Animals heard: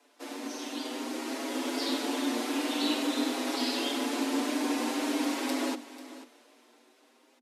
Red-eyed Vireo